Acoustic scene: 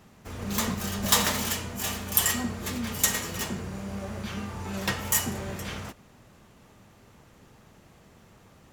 cafe